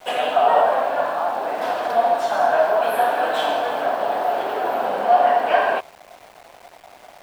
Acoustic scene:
subway station